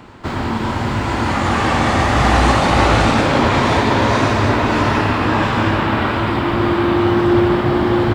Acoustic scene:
residential area